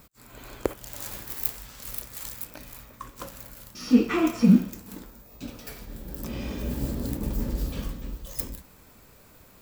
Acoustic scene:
elevator